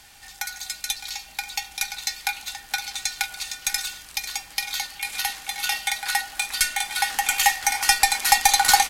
Pororeki ja kello, ohi / Reindeer with a sledge, sleigh-bell, passing by galloping in a frost with the bell clanging, big freeze
Poro ja reki ohi laukaten kovassa pakkasessa kello soiden.
Paikka/Place: Suomi / Finland / Inari, Lisma
Aika/Date: 12.01.1977
Aisakello, Christmas, Field-Recording, Finland, Finnish-Broadcasting-Company, Freeze, Frost, Gallop, Joulu, Lapland, Lappi, Laukka, Lumi, Pakkanen, Poro, Pororeki, Reindeer, Reki, Sledge, Sleigh-Bell, Snow, Soundfx, Suomi, Talvi, Tehosteet, Winter, Yle, Yleisradio